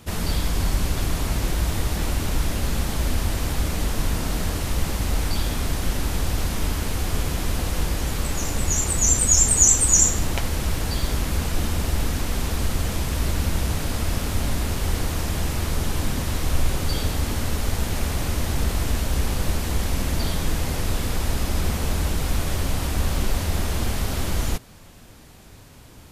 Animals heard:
Black-and-white Warbler, Yellow-bellied Flycatcher